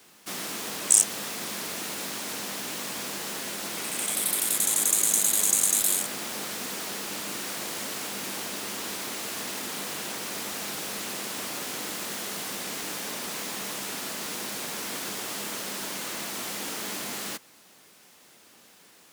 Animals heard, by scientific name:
Chorthippus biguttulus